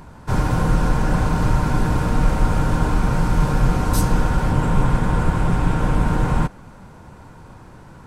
Sawmill Ambience 2
Field recording outside a sawmill building.